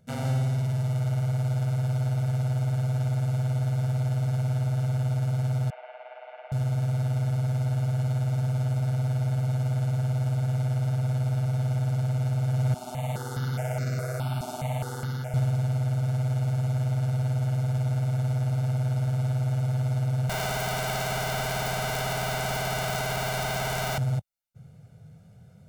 Space craft or ufo sound, could be used for game sounds.